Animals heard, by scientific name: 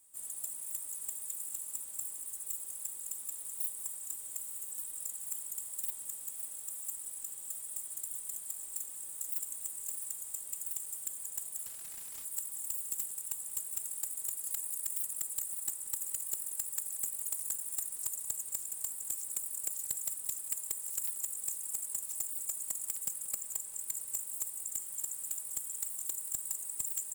Tessellana tessellata